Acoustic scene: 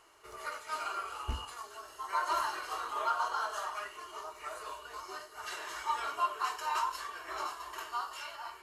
crowded indoor